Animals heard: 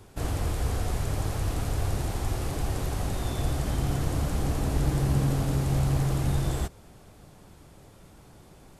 Black-capped Chickadee